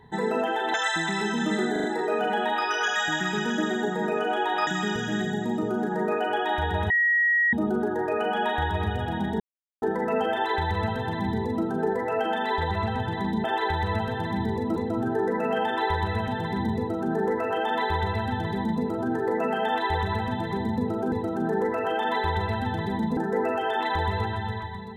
Like an old theatre organ, opening the show.
Made with Nlog PolySynth and B-step sequencer, recorded with Audio HiJack, edited with WavePad, all on a Mac Pro.